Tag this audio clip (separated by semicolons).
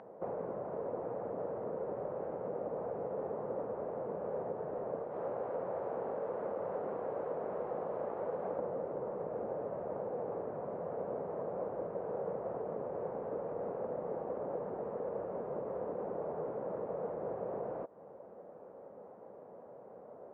winds; blow; rumble; high; whoosh; ambiance